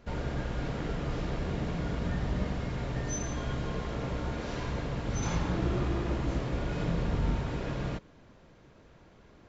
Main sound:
fan